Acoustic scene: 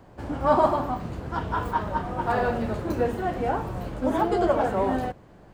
subway station